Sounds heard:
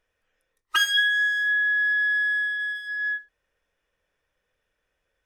wind instrument and woodwind instrument, musical instrument, music